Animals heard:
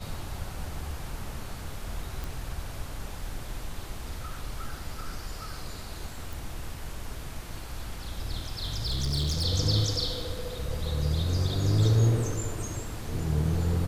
American Crow, Blackburnian Warbler, Ovenbird, Pine Warbler